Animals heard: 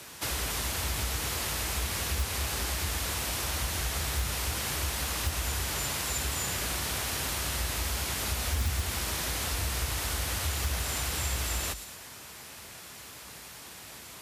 Golden-crowned Kinglet, Red-breasted Nuthatch